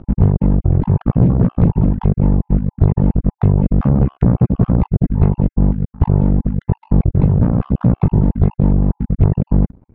fingerbass loop heavy 150bpm
low slung loop with added compression, starts digging deep.
bassloop, bass, low, bass-loop, heavy